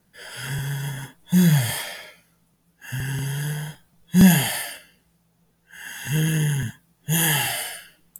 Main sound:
sigh